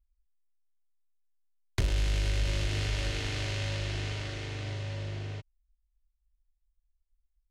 Trailer Super Hits
Huge trailer hits with long tails.